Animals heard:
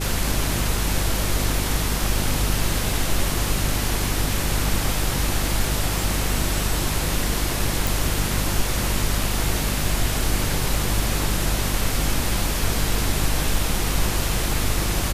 Golden-crowned Kinglet